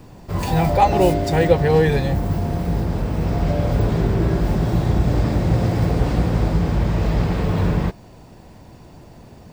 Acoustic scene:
car